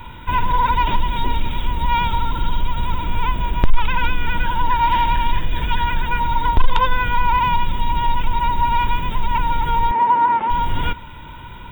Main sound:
mosquito